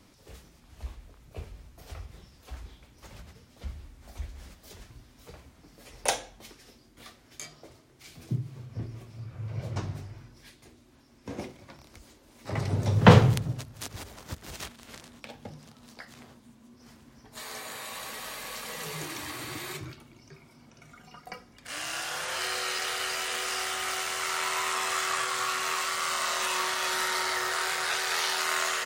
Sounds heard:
footsteps, light switch, running water, wardrobe drawer open close